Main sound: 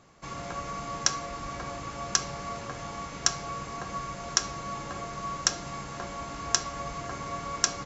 valve